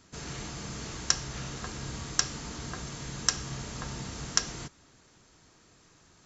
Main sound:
valve